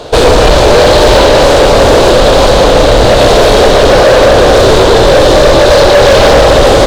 Mall, Quiet Echoes
Muffled sounds of movement and chatter echo back into a far corner of a large shopping center.